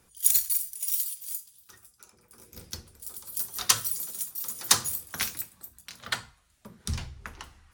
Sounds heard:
door open close, keychain